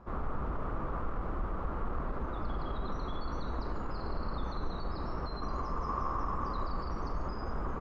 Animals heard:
Hairy Woodpecker, Winter Wren